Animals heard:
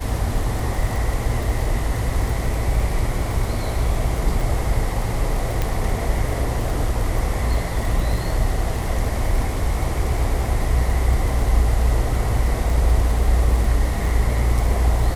Eastern Wood-Pewee